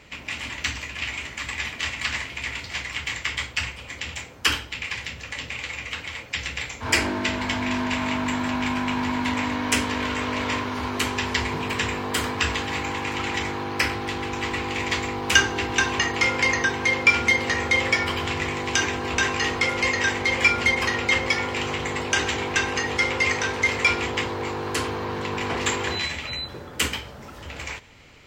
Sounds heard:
coffee machine, keyboard typing, phone ringing